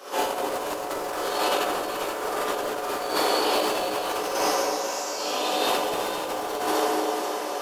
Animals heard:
American Crow, Northern Parula, Red-eyed Vireo